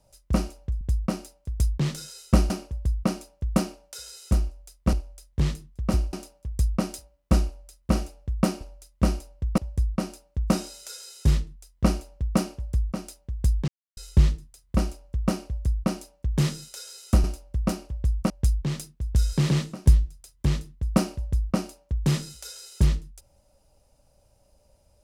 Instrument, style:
drum kit, neworleans